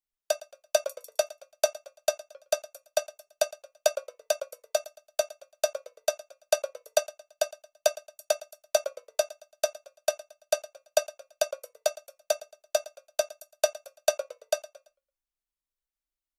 135-more cowbell
A bunch of Cowbells and 1 Cow Bell etc..
bell, cow, cowbell, loop